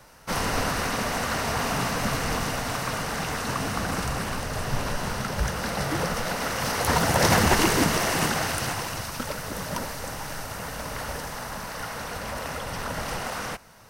Ocean waves at Point Reyes. Edited as a loop.
beach, close, field-recording, loop, ocean, Point-Reyes, sea, seashore, slosh, splash, stereo, water, waves, wet